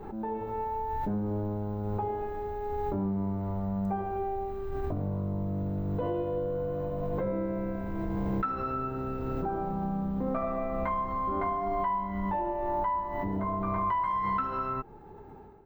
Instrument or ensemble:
solo piano